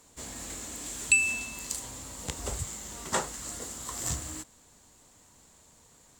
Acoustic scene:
kitchen